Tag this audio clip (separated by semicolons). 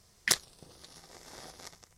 snap; click; match-strike